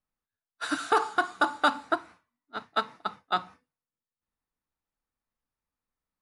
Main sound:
laughter